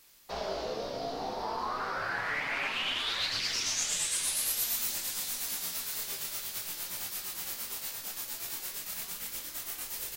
Some effect. Something like wind or train?